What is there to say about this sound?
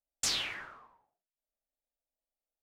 Downward Whoosh
I think something zoomed downward right in front of you. I basically generated white noise with Audacity and applied a fade-out effect to it. Then I filtered it with the filter envelope in the Instruments section using OpenMPT 1.25.04.00. Then I played it back in a different note while recording it with Audacity, and applied another fade-out effect.